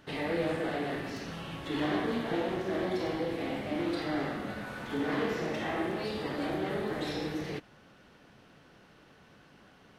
walking charlotte airport c concourse
Walking through the C concourse of Charlotte, NC airport. There are lots of people around, some announcements, even a piano. Recorded with binaural mics (MS-TFB-2 into a modified Marantz PMD661) so best if you listen on headphones probably.
airplane, airport, alert, announcement, binaural, CLT, field-recording, geotagged, inside, north-carolina, people, phonography, soundscape, travel, voices